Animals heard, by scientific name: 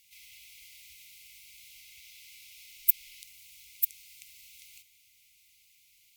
Poecilimon ornatus